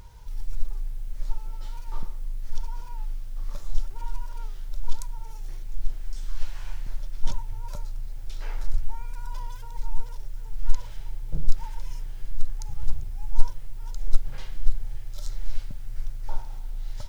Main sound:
mosquito